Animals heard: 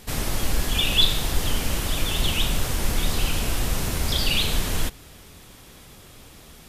Red-eyed Vireo